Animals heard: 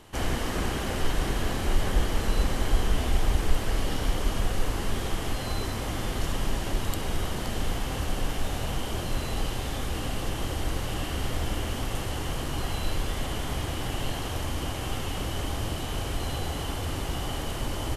Black-capped Chickadee